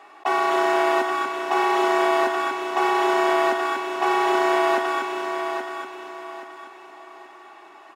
Red Alert Nuclear Buzzer
This sound effect was created on a Korg keyboard and later modified in Audacity. enjoy!